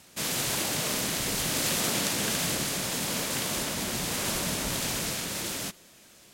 Tuuli puissa ja pensaissa, metsä / Light wind, breeze in the woods, leaves rustling in the trees and bushes
Hiljainen, kevyt, puuskittainen, suhiseva tuuli metsässä, lehdet kahisevat.
Paikka/Place: Nigeria
Aika/Date: 14.02.1989